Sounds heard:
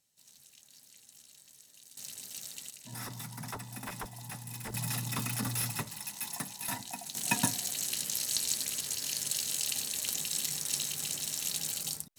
sink (filling or washing), domestic sounds and home sounds